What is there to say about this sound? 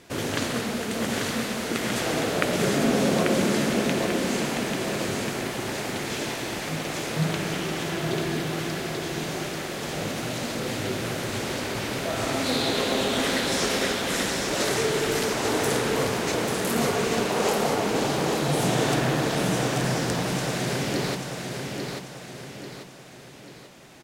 steps and soft voices in reverberant, half-empty large hall at Santa Maria de la Alhambra church, Granada, Spain. Shure WL183 into Olympus LS10 recorder